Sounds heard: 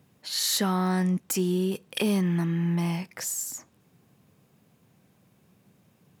female speech and woman speaking, speech, human voice